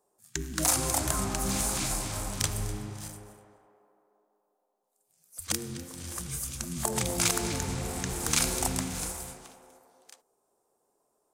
Abstract Musical / Melodic Cracking Texture
A musical / melodic cracking texture sound.
atmosphere, effect, glitch, background, soundtrack, ice, snow, atmo, synthesizer, sfx, cinematic, sci-fi, modular, film, ambiance, effects, drone, soundscape, specialeffects